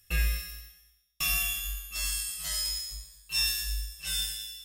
hi frequencies robotic and metallic sound taken from vectrave an experimental virtual synthesizer by JackDarkthe sound was heavily processed with concrete fx Lowbit[part of a pack called iLLCommunications]
alien, analog, bleep, cartoon, commnication, cyborg, data, digital, effect, extreme, film, future, fx, glitch, heavy, info, lab, metallic, metamorphosy, movie, mutant, robot, sci-fi, scoring, signal, soundeffect, soundesign, soundtrack, synth, synthesizer